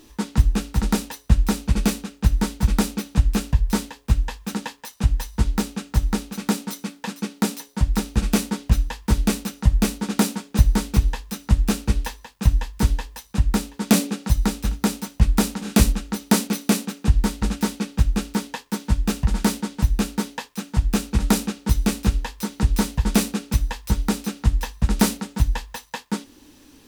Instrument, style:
drum kit, latin